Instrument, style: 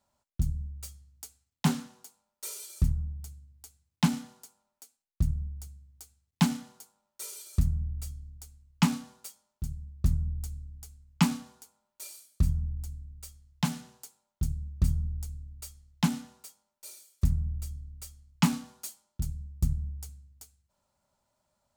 drum kit, rock